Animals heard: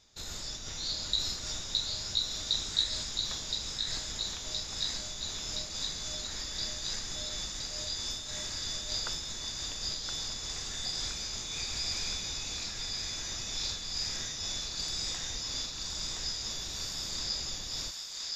Ferruginous Pygmy-Owl, Tawny-bellied Screech-Owl, unidentified bird